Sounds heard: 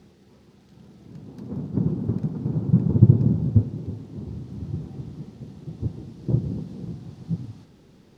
thunder, rain, water, thunderstorm